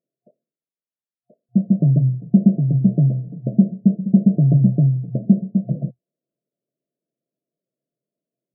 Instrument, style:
drum kit, rock